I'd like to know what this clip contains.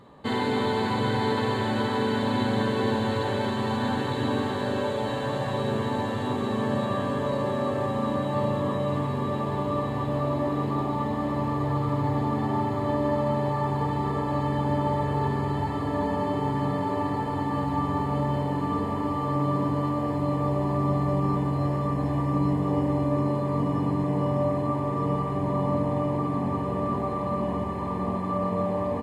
More blurred atmospheric sounds from a female vocal samples.
ambience, atmospheric, blurred, emotion, ethereal, floating, synthetic-atmospheres